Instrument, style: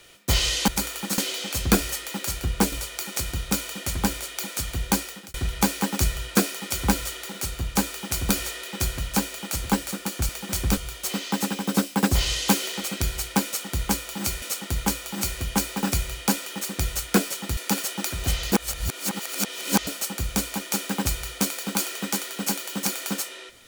drum kit, dance